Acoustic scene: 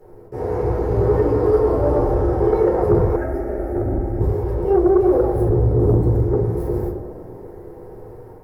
street